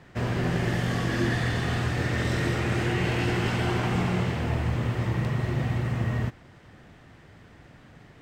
The noise of the city
environment, outdoors